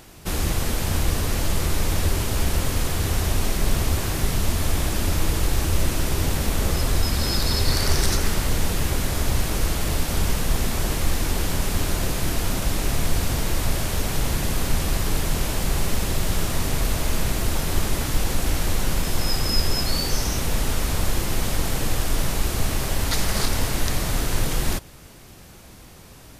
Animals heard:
Black-throated Blue Warbler, Black-throated Green Warbler